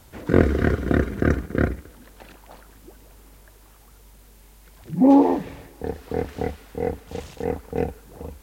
Virtahevot ääntelevät / Hippopotamus, hippos making sounds nearby in the river
Virtahevot ääntelevät joessa lähellä. Hiukan veden ääniä.
Paikka/Place: Sambia / Luangwan kansallispuisto/ Luangwa National Park
Aika/Date: 01.09.1976
Africa, Afrikka, Field-Rrecording, Virtahepo, Yleisradio